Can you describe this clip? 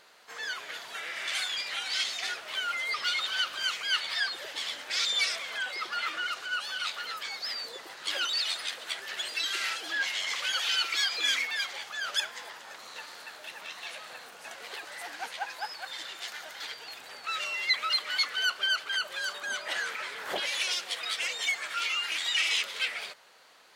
Birds in a park in Westminster recorded on Zoom H4